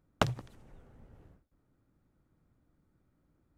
soccer stomp 02
stomping on a ball with your foot
stomp, ball, football, soccer